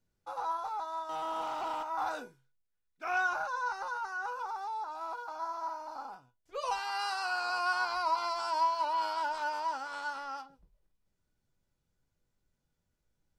Robin - Scream
Scream of pain, falling or other emotions of a character in a war video game.